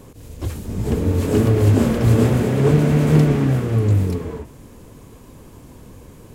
09 Car engine
car, CZ, Czech, engine, Panska